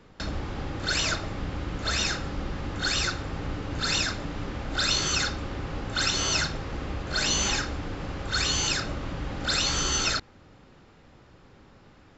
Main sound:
slide rail